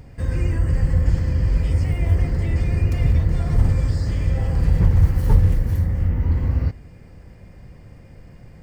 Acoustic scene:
car